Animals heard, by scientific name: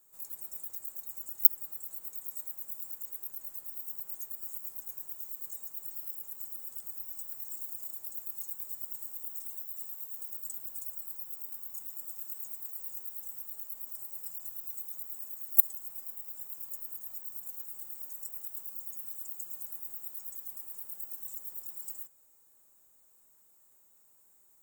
Decticus verrucivorus